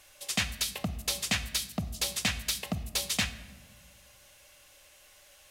Funky House 1 128
A drum loop in the style of funky house at 128 beats per minute.